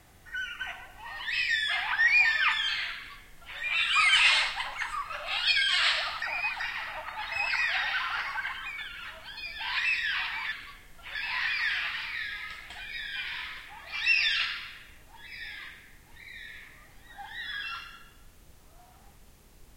Yellow-tailed Black Cockatoos in trees near Florentine River, Tasmania, one ripping bark off tree, then flock flies off; March fly. Recorded 7.32PM, 4 Feb 2016 with internal mics of Marantz PMD661.
birdsong, Tasmania, black-cockatoo